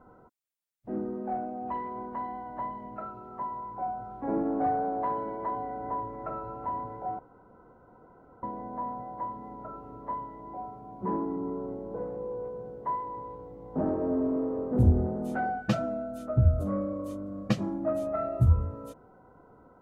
I just need to close my eyes (without voice)
chill, chill-hop, chillhop, fi, hop, jazz, jazz-hop, jazzhop, lo, lo-fi, lofi